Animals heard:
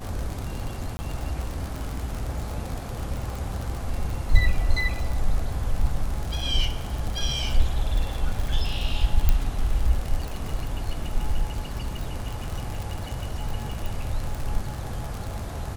Blue Jay, Northern Flicker, Red-winged Blackbird